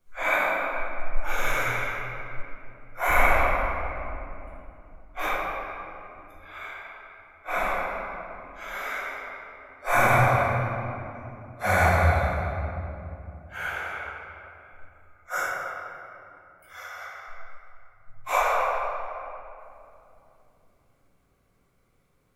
A series of breathing sounds from the mouth. Gasping, sharp inhales, sighing.
gasp, sigh, inhale, sighing, breath, breathing